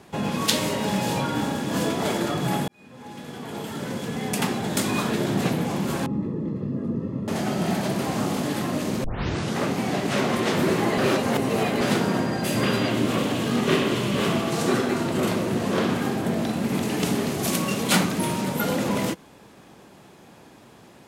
Tokyo - Supermarket
Waiting in line in a supermarket in Hiroo. General store ambience, voices, coins, cash registers. Ends with a trolley being wheeled past. Recorded on a Zoom H4 in May 2008. Unprocessed apart from a low frquency cut.
ambience, cash, check-out, field-recording, hiroo, japan, register, supermarket, tokyo